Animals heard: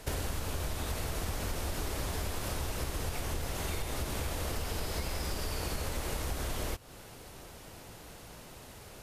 Hermit Thrush, Orange-crowned Warbler